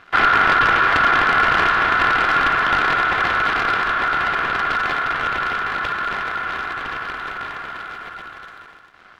Space Shuttle Launch
I was fooling around with a brown noise, when suddenly I heard that distinctive, unmistakable rocket launch sound you hear in vintage footage. With a little more manipulation, I got this. Almost the real thing, but the highest quality!